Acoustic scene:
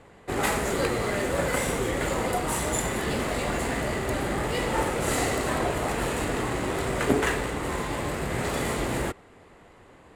crowded indoor